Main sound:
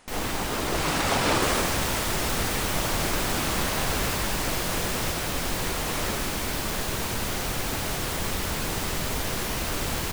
waves